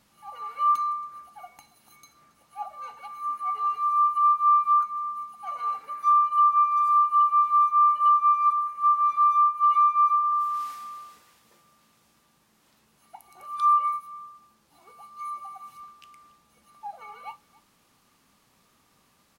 Wine Glass Resonance
A wine glass made to resonate by running a wet finger around the rim of the glass. This recording has slight clicks as the camera uses the automatic gain control. I would not recommend this for serious recording. Recorded on a Canon D550 camera.